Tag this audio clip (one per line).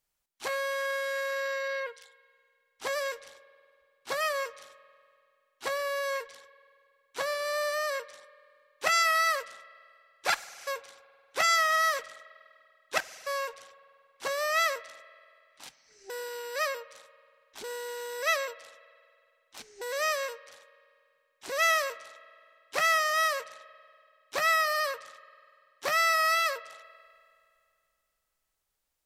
festival
harsh
horn
party